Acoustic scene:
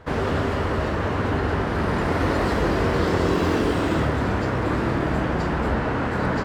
street